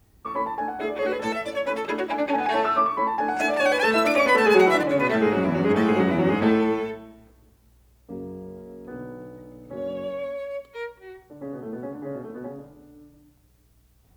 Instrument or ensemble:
accompanied violin